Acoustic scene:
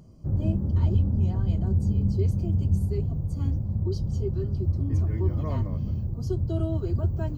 car